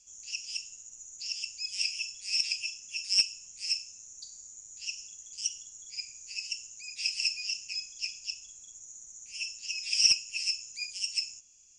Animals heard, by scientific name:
Dendropsophus minutus, Dendropsophus nanus